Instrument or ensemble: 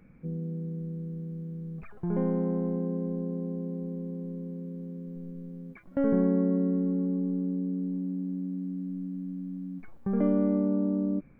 electric guitar